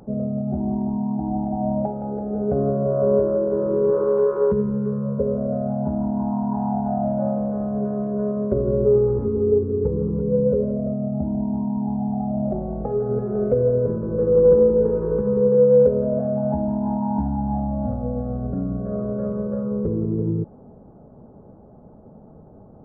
Piano Ambiance 9 - [90bpm - Loopable]
Ambiance, Drums, Sound-Design